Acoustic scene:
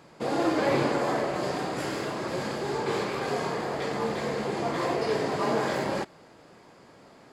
crowded indoor